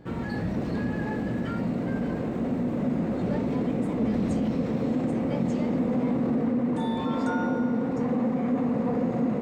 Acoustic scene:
subway